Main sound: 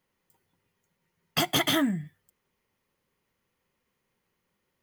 throat clearing